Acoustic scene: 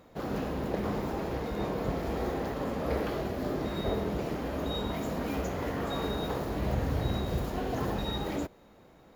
subway station